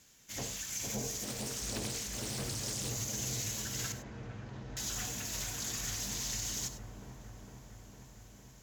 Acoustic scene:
kitchen